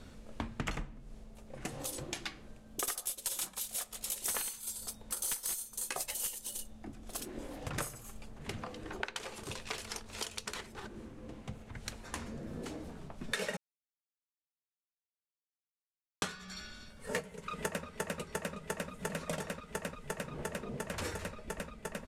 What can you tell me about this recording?
The sound of someone movin cutlery ZOOM H5